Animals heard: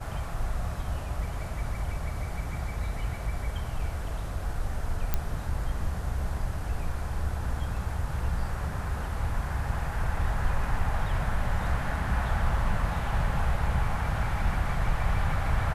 Northern Cardinal